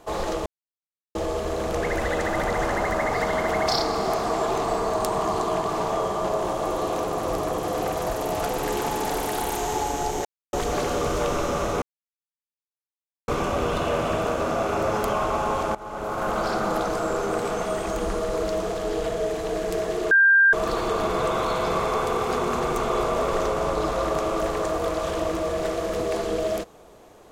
Forest jungle nature dark Atmo
Ghost, Movie, Outdoor, Birds, nature, Strange, Fantasy, ambience